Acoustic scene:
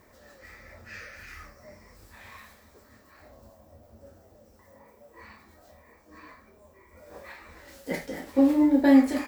restroom